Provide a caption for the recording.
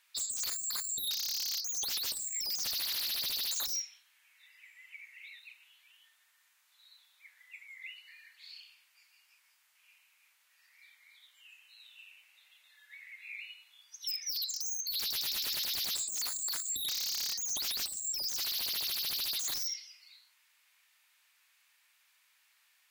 Wren Birdsong
A wren (the same one I presume) has been waking me up at dawn each morning in the springtime with this virtuosic song for the past four years. Its concert season normally begins in late March/April and winds down in late May.
Recorded using a Sony PCM D100.
bird, birds, bird-song, birdsong, dawn-chorus, nature, spring, wren